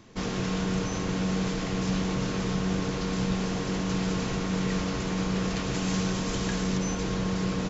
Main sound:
pump